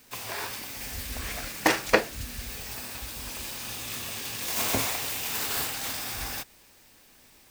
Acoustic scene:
kitchen